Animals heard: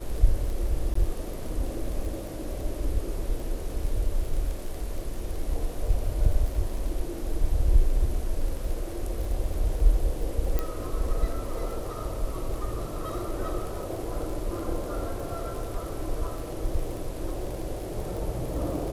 Canada Goose